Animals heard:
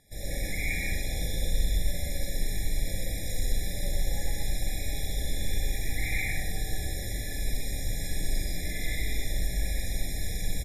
Gray-backed Camaroptera, White-bellied Go-away-bird